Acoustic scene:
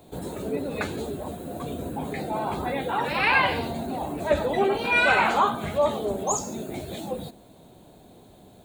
park